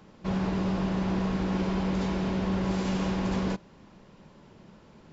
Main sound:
pump